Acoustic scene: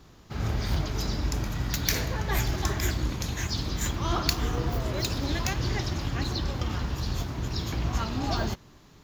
park